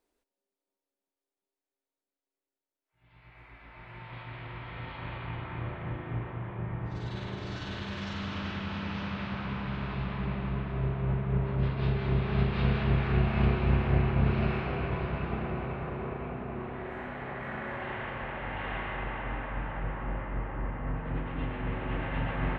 Stuttering sound made in Live just from home recordings of my hand scratching a microphone